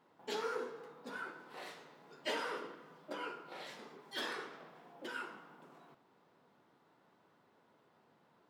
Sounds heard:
cough, respiratory sounds